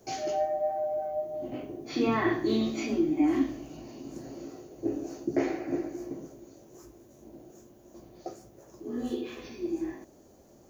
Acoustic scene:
elevator